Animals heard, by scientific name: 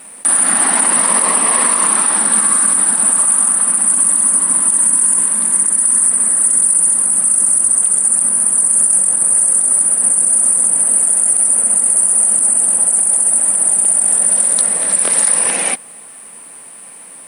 Tettigonia viridissima